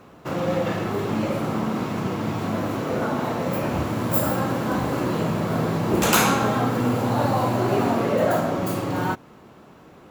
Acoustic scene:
crowded indoor